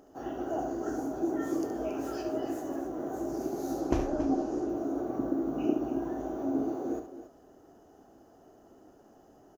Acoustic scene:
park